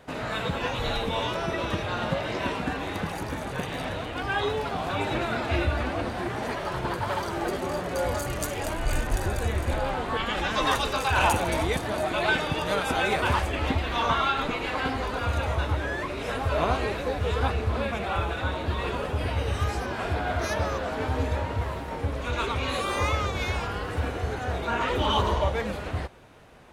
domingo familiar por la educacion 08 - canticos varios
ahora guacho el pueblo se organiza
el que no salta es infiltrado
esta cancion no rima, no importa, estoy contento
de fondo rosa espinoza
recital, crowd, park, santiago, chile, estudiantil, ohiggins, familiar, educacion, movimiento, publico, domingo, parque